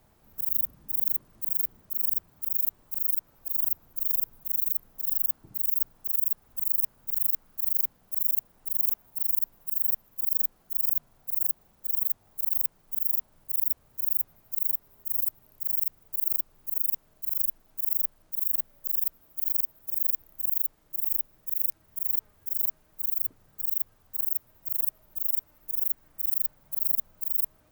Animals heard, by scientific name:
Platycleis grisea